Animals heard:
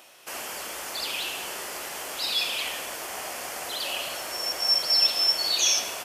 Black-throated Green Warbler, Blue-headed Vireo, Red-eyed Vireo